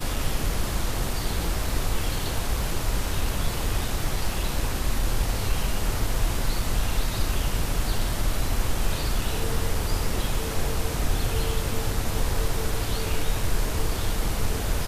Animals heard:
Red-eyed Vireo